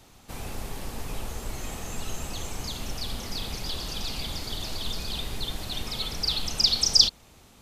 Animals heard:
American Robin, Black-and-white Warbler, Ovenbird